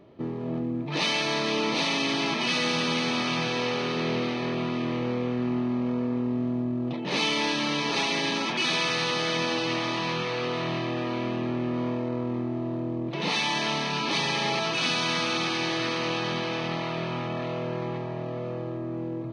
E-Git Loop 01 78BPM 25-02-17
Crunchy electric guitar chords, played with single coil pickups
Chords, Guitar